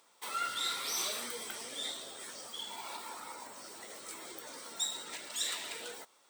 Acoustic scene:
residential area